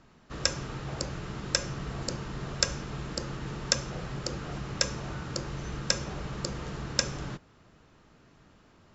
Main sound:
valve